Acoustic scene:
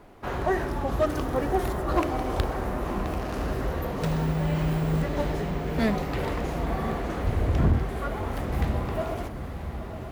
subway station